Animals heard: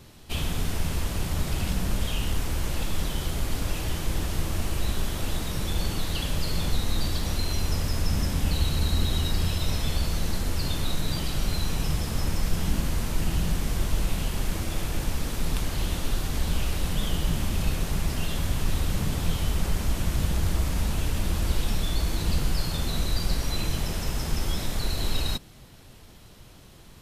Red-eyed Vireo, Winter Wren